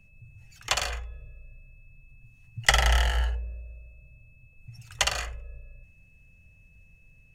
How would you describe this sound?
Bike kickstand being opened and closed